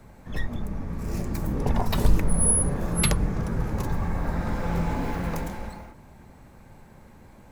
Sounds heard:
squeak